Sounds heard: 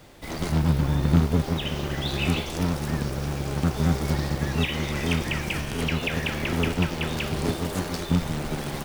insect, wild animals, animal